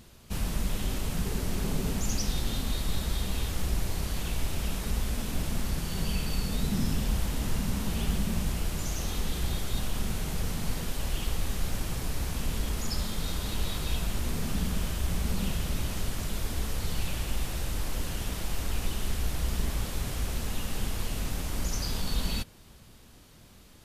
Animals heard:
Black-capped Chickadee, Black-throated Green Warbler, Red-eyed Vireo